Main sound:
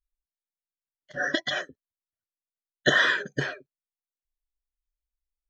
laughter